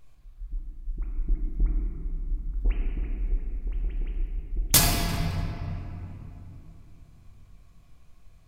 This is a blank CD wobbling then breaking.
plastic, break, wobble, strange